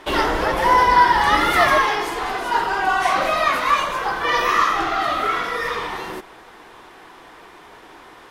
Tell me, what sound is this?
A Limassol school while break.
Kids playing, shouting, laughing
children, school, shouting